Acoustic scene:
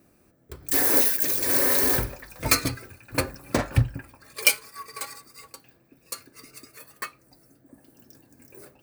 kitchen